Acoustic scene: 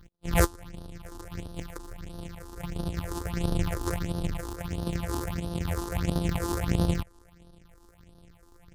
bus